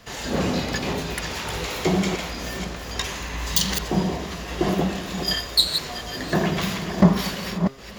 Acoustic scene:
restaurant